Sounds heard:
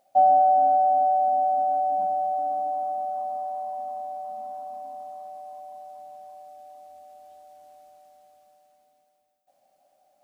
doorbell, door, domestic sounds and home sounds, alarm